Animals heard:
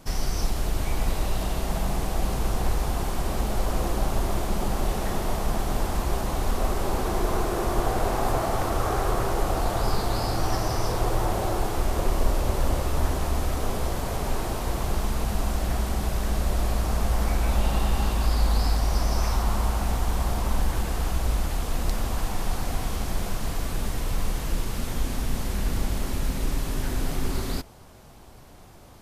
Northern Parula, Red-winged Blackbird